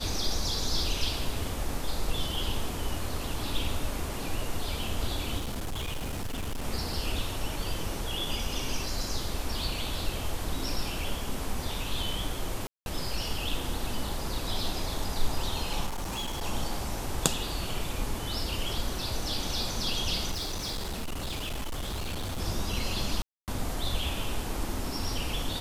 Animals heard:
Black-throated Green Warbler, Chestnut-sided Warbler, Eastern Wood pewee, Ovenbird, Red-eyed Vireo